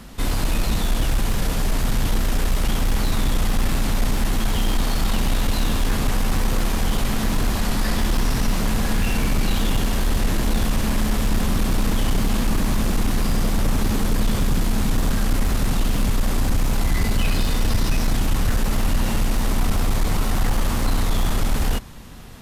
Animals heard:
Blue-headed Vireo, Hermit Thrush, Northern Parula, Red-winged Blackbird